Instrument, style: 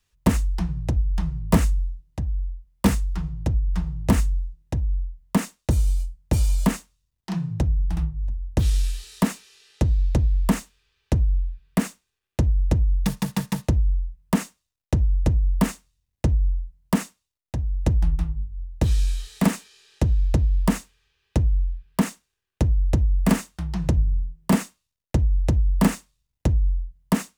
drum kit, rock